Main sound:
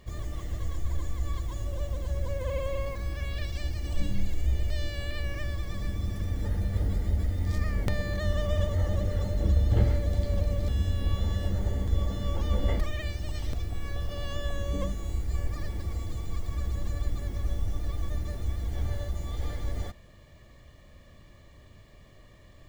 mosquito